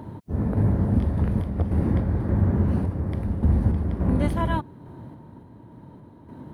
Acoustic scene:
car